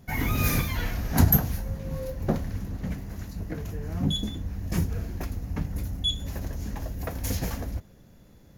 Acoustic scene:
bus